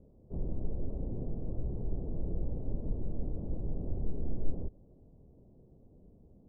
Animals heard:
Eastern Chipmunk, Ovenbird